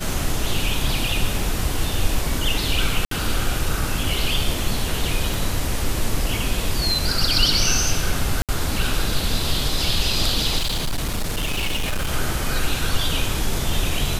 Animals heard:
American Crow, Black-throated Blue Warbler, Eastern Wood pewee, Ovenbird, Red-eyed Vireo, Wood Thrush